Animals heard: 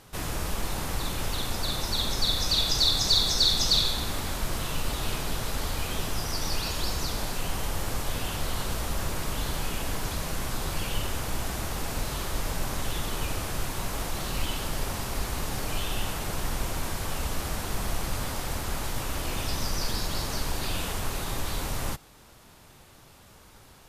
Chestnut-sided Warbler, Ovenbird, Red-eyed Vireo